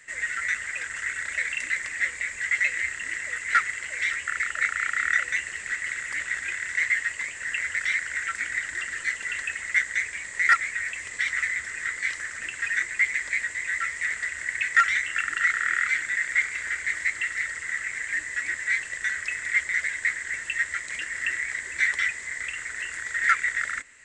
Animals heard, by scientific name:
Boana bischoffi, Leptodactylus latrans, Physalaemus cuvieri, Sphaenorhynchus surdus